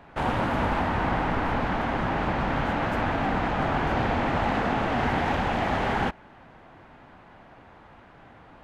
STE-041 walking through tunnel
Walking through a large tunnel while cars drive through.
car, drive, reverberation, city, reverb, echo, tunnel